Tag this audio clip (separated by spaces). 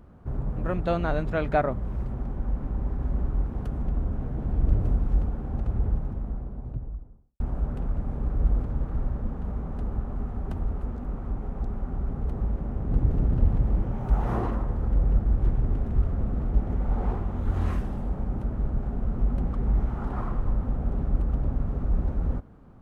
Car Driving Engine Highway Motorway Passing SUV Travel